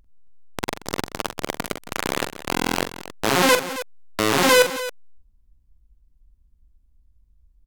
Mario APC
Just jamming on my APC. Making broken sounds.
apc, atari, atari-punk-console, broken, chip, chipbending, circuit, circuit-bending, console, databending, glitch, punk, raw, retro